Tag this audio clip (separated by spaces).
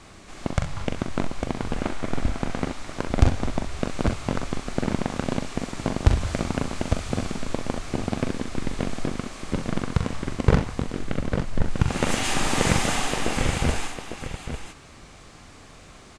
field hole recording works new blow year fire